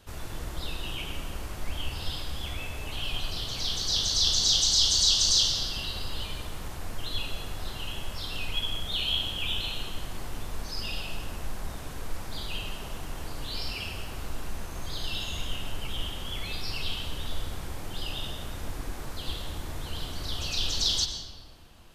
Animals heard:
Black-throated Green Warbler, Ovenbird, Red-eyed Vireo, Scarlet Tanager